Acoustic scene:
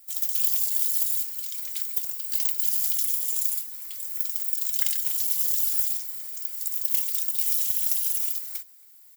restroom